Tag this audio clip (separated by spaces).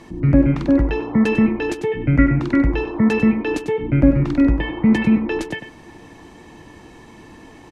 audio-library background-music download-background-music download-free-music download-music electronic-music free-music free-music-download free-music-to-use free-vlogging-music loops music music-for-videos music-for-vlog music-loops prism sbt syntheticbiocybertechnology vlog vlogger-music vlogging-music vlog-music